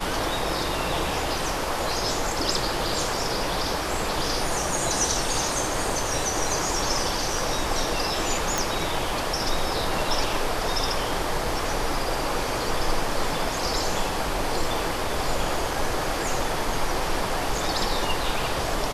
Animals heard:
Rufous-breasted Wren, White-eared Ground-Sparrow